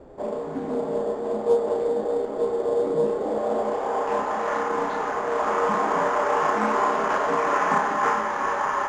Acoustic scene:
restroom